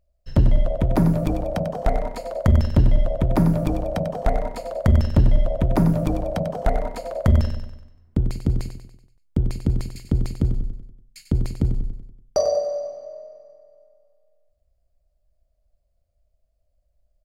This is just what i think elavator music is. I have only heard elavator music in films, so if you have any advice, please leave it in the comments or send me a message.